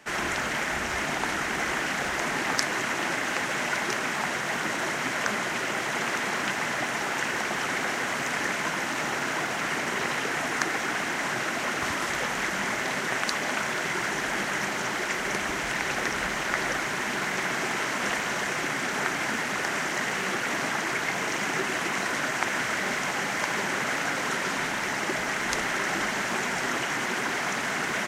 Swollen stream flowing into a calm sea in a rain. Recorded after the nemo storm went pass. Recorded using Marantz PMD660 recorder.